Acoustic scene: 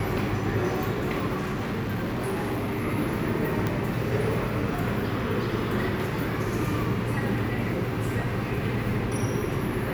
subway station